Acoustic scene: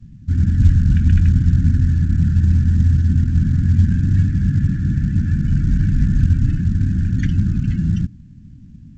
car